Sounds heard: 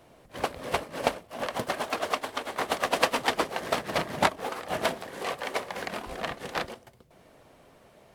rattle